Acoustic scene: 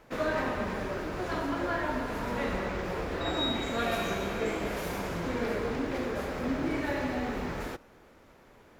subway station